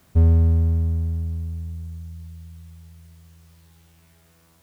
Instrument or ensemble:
piano